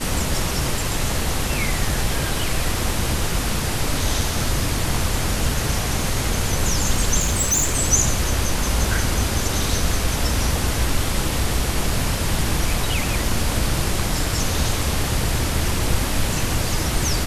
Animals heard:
Rufous-tailed Hummingbird